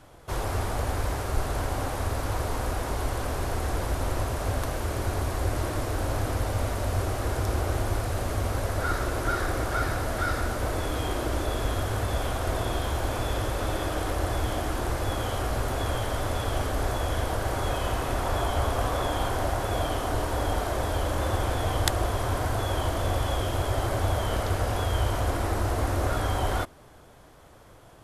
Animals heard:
American Crow, Blue Jay